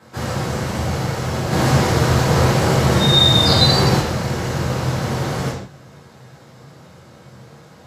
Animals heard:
Hermit Thrush